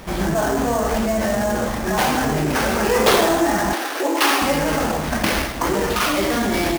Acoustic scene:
crowded indoor